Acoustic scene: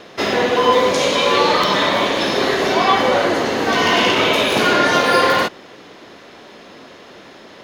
subway station